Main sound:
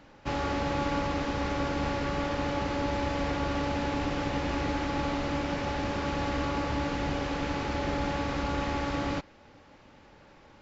fan